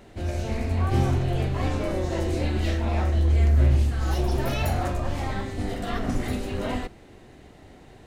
Busy Coffee Shop, Live Acoustic Guitar Music
The interior of a small coffee shop filled with people. Someone plays soothing acoustic guitar in the corner. Children play, students type on their laptops, baristas prepare hot drinks.
coffee, coffee-shop, crowd, guitar, walla